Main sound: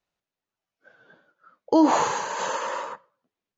sigh